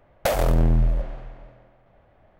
a good kick for euphoric hardstyle.
bass, harstyle